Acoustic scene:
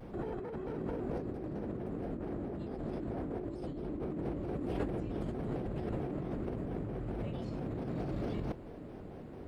subway